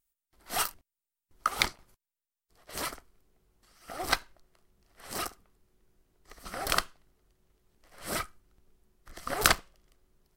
Drawing and holstering an airsoft pistol from a semi-soft thigh holster with various straps and velcro.